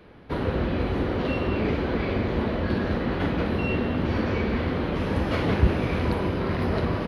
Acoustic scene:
subway station